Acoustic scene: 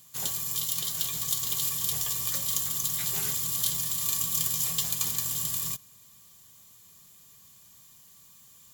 kitchen